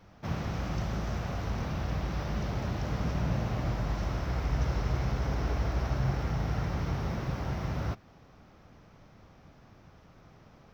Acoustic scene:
residential area